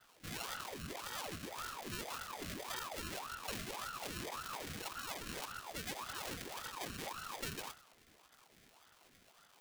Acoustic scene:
bus